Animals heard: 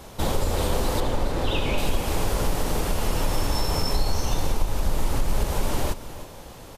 Black-throated Green Warbler, Ovenbird, Red-eyed Vireo